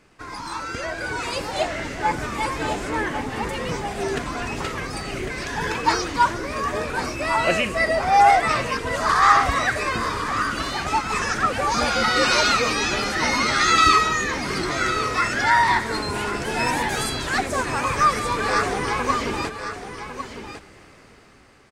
201108 1433 FR Playground
Sitting near a playground on Sunday afternoon. (binaural, please use headset for 3D effect)
I made this recording while sitting on a bench, in a public garden, near à playground located in a suburb of Paris (France), during a surprisingly warm Sunday afternoon of November.
In theory, it should be lockdown in France, because of this covide-19 pandemic. But as you can hear, many kids were playing around...
At the beginning of the files, some boys are playing just on the left, with a radio-controlled car. A few meters on the right, two mothers are talking. Then, their children come to them to eat snakes. And in the background, many other kids are playing, running, cycling.
Recorded in November 2020 with an Olympus LS-P4 and Ohrwurm 3D binaural microphones.
Fade in/out and high pass filter at 60Hz -6dB/oct applied in Audacity.
France, binaural, kindergarten, play, voices, kids, running, scream, playground, screaming, games, shout, Sunday, afternoon, playing, field-recording, public-garden, ambience